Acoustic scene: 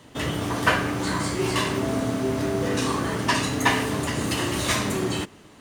restaurant